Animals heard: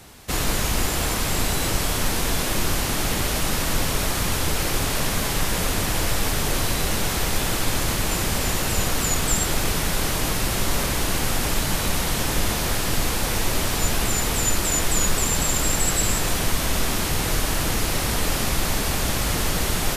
Golden-crowned Kinglet, Mountain Chickadee